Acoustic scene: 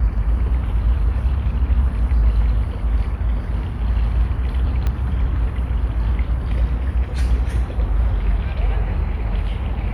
park